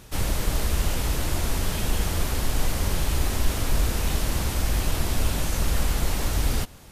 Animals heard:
Red-eyed Vireo